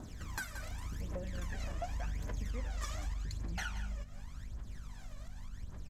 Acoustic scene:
restaurant